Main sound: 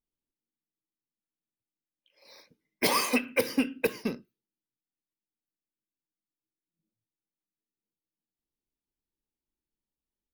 cough